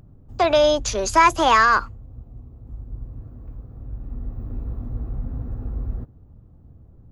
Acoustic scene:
car